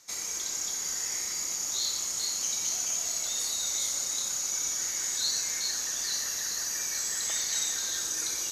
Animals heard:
Buff-throated Woodcreeper, Hauxwell's Thrush, Piratic Flycatcher